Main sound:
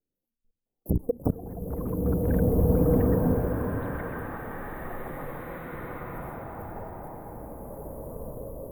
cough